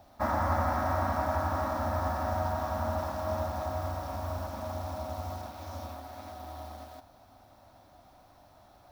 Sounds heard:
gong, percussion, musical instrument, music